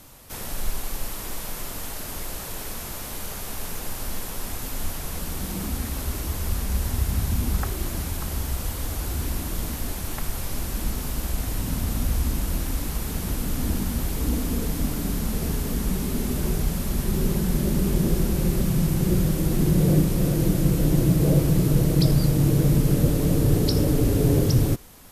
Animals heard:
Rock Wren